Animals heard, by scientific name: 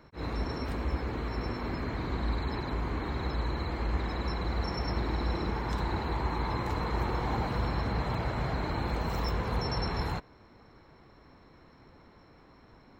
Xenogryllus marmoratus